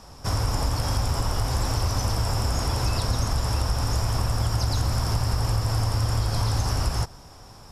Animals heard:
American Goldfinch, Black-capped Chickadee